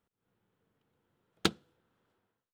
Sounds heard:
car, motor vehicle (road), vehicle